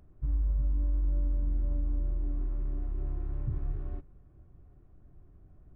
Breaking the Atmophere
A single hit cinematic sound with build
cinematic, electronic, suspense, horror, atmospheric